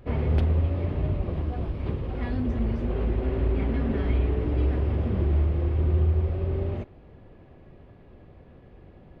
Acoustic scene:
bus